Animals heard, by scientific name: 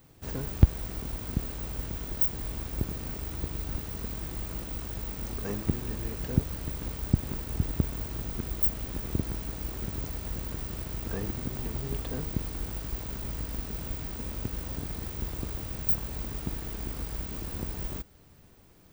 Poecilimon zimmeri